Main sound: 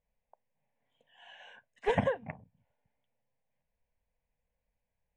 sneeze